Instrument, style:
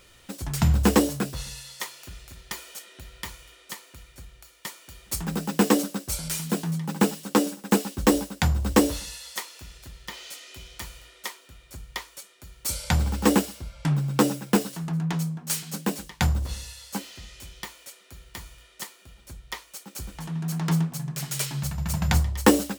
drum kit, latin